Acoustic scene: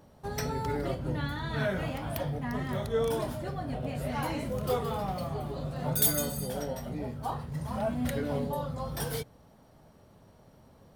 restaurant